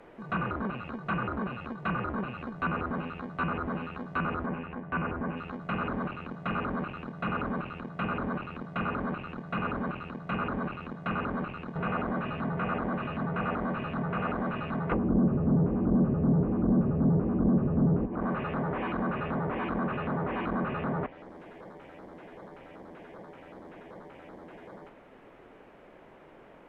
various rhyhms
A rhythmic loop. Different bends are activated on the keyboard in time with the loop.
sk-1, rythmic, drum-machine, circuit-bent, lo-fi, casio